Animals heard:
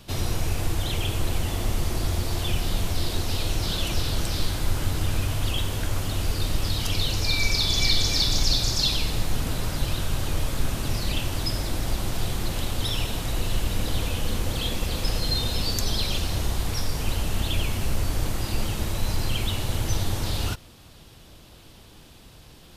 Eastern Wood pewee, Hairy Woodpecker, Hermit Thrush, Ovenbird, Red-eyed Vireo